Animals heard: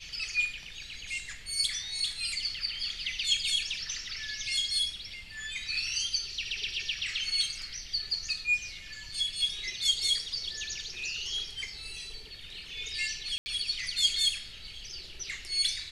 Apapane, Hawaii Amakihi, Iiwi, Omao, Warbling White-eye